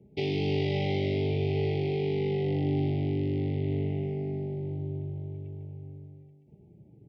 G2 Power Chord Open
Melodic, Electric-Guitar, Distortion